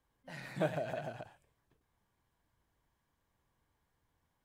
Laugh Man 2 20 years old
Young man laughing reaction
Reaction, Laugh, excited, Human, funny, uncompressed, old, Laughing, young, 20, Voice, Man, laughter, years, male